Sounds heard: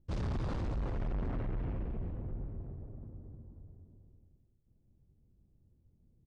explosion